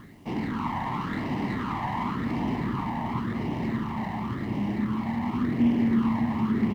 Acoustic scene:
street